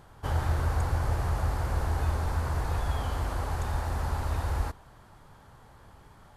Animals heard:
Blue Jay